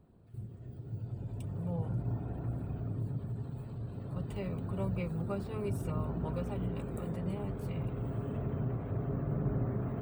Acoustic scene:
car